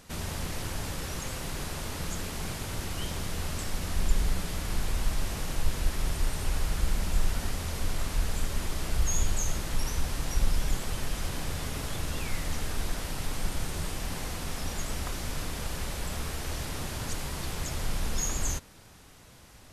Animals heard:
Long-tailed Manakin, Rufous-tailed Hummingbird